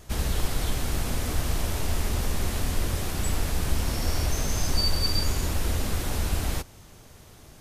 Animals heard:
Black-throated Green Warbler